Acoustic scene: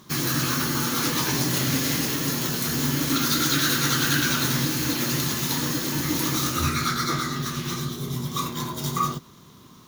restroom